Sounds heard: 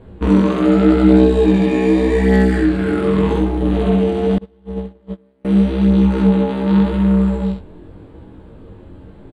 musical instrument, music